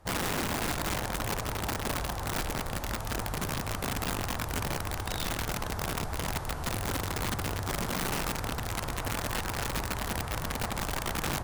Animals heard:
Blue Jay